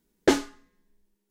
Ludwig Snare Drum Rim Shot